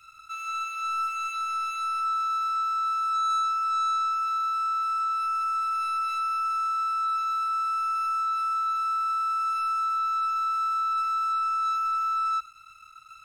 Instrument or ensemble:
baroque soprano recorder